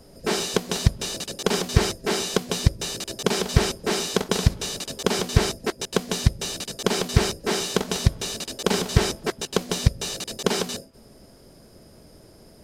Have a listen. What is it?
Melodic succession 100 6-8
Catchy beat with an awesome end
catchy, loop, beat